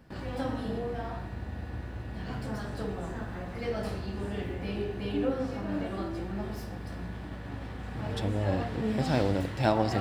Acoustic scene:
cafe